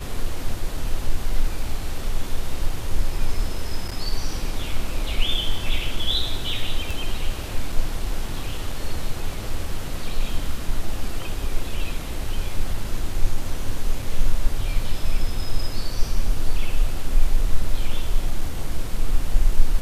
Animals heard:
Black-throated Green Warbler, Blue-headed Vireo, Scarlet Tanager